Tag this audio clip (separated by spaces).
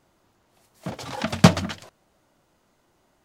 box wooden falls